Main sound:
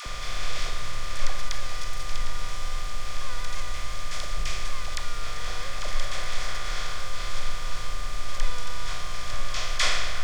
mosquito